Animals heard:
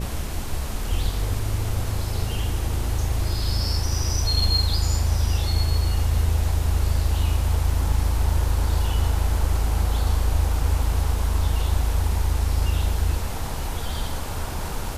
Black-throated Green Warbler, Red-eyed Vireo